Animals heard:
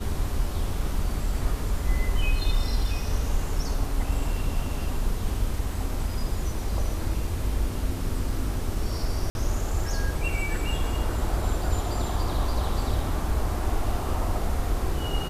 Golden-crowned Kinglet, Hermit Thrush, Northern Parula, Ovenbird, Red-winged Blackbird